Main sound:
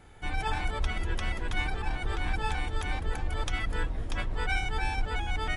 ship or boat